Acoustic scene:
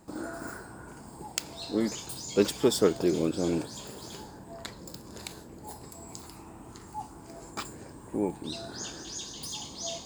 park